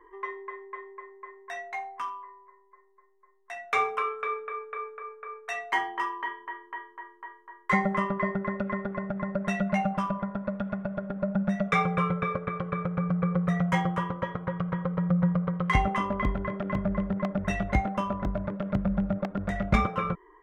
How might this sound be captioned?
bird on a fence song - 120bpm
A little bird started singing on a fence next to my window and I started imitating him with my Stones of Skiddaw midi player, added in an accompaniment.